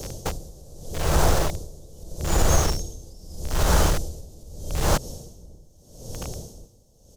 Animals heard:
Brown Creeper, Red-eyed Vireo